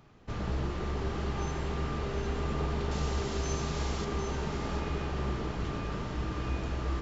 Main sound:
fan